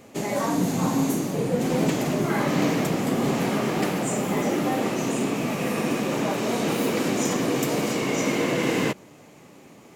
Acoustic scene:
subway station